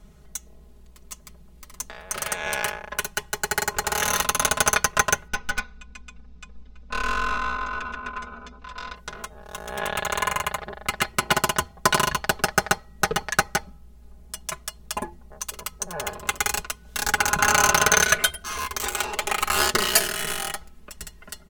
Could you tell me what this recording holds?
Squeaky Chair 01B
Close-mic of a super squeaky office chair. This version is slow creaks with more spring noises.
Earthworks TC25 > Marantz PMD661
squeak, groan, popping, pops, creak, snap